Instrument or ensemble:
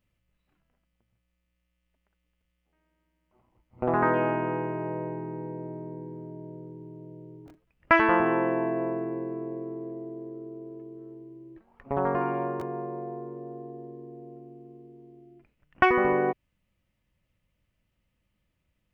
electric guitar